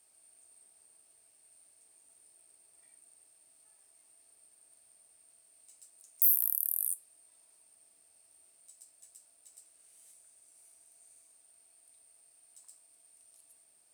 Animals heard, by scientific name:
Isophya longicaudata